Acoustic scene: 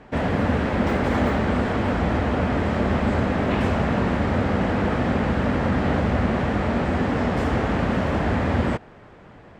subway station